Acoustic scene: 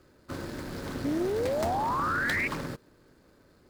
restroom